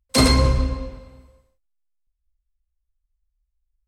Short win result simple sound
animation, cinematic, end, fanfare, film, game, lose, movie, win, wrong